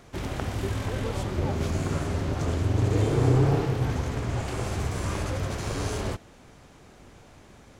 recorded somewhere in marais, paris.
motorbike, people, road, street